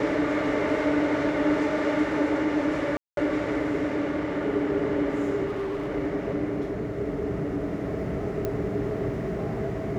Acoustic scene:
subway